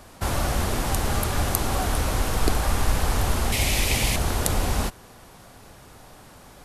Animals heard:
Canada Goose